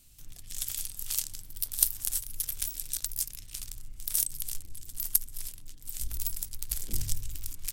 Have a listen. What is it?
microfone condensador, cardióide/ fonte do som: pessoa mexendo o braço com pulseiras.